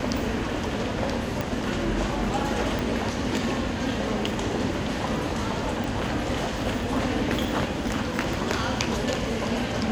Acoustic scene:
crowded indoor